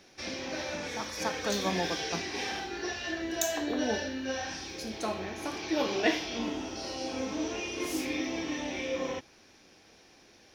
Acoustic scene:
restaurant